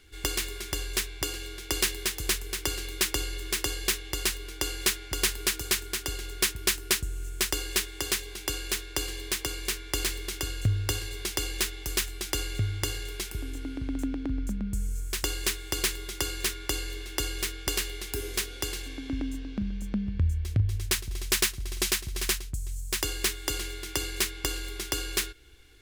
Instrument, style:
drum kit, afrocuban